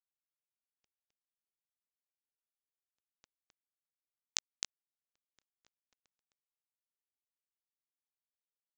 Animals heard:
Iiwi, Warbling White-eye